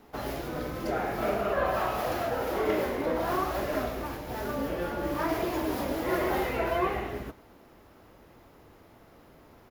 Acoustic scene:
crowded indoor